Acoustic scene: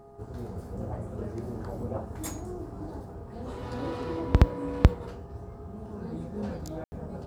crowded indoor